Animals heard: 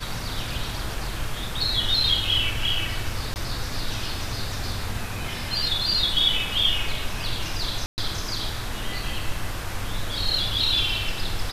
Ovenbird, Red-eyed Vireo, Veery, Wood Thrush